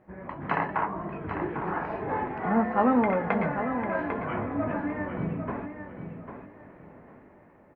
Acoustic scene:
crowded indoor